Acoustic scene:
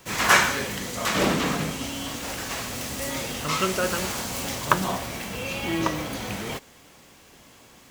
restaurant